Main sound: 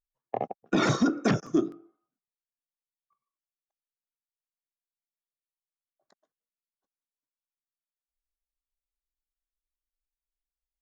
cough